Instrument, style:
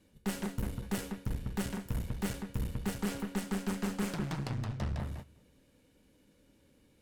drum kit, rock